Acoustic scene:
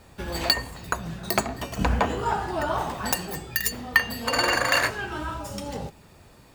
restaurant